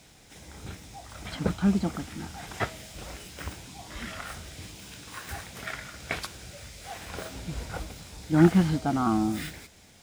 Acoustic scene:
park